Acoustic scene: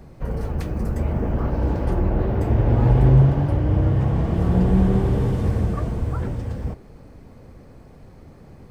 bus